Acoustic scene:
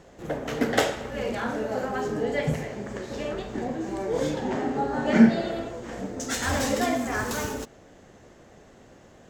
crowded indoor